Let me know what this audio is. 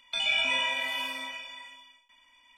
Ableton Game Sound Effects 09 02 2015 23
made in ableton live 9 lite
- vst plugins : Alchemy
you may also alter/reverse/adjust whatever in any editor
please leave the tag intact
game sound effect sfx games effects 8bit 16bit classic sample
16bit, sfx, effects, sample, effect, classic, sound, games, 8bit, game